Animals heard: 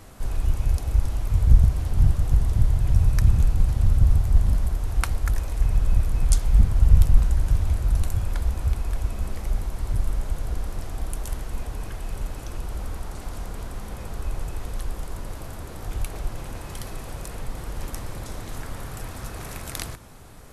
Tufted Titmouse